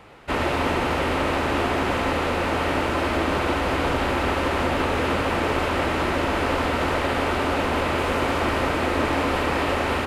Steal Works, Industrial Pump
A water pump at work at a steel mill.
Large quantities of water are being pumped out of a part of the factory after heavy rain flooded the complex.
Recorder used: Zoom H4N Pro, microphones set at 120 degrees.
motor, factory, Steel-works, water-pump, industry, pump, noise, mechanical, industrial, flooded, engine, field-recording, outdoors, machinery, hum, machine